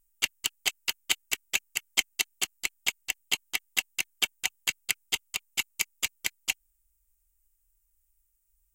Ticking Timer 25 Sec
Ticking Timer
If you enjoyed the sound, please STAR, COMMENT, SPREAD THE WORD!🗣 It really helps!